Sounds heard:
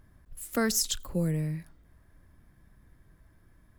female speech and woman speaking, speech, human voice